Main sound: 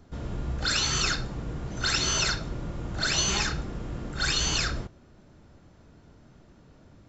slide rail